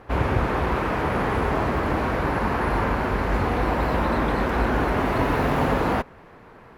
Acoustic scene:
street